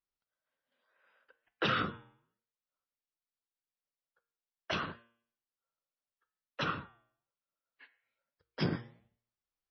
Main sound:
cough